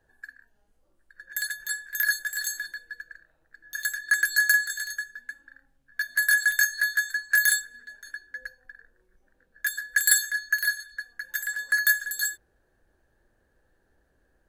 Cow Goat Bell Vaca Carneiro Sino Polaco Bells